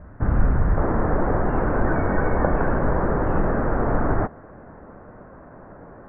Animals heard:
Blue-headed Vireo, Hermit Thrush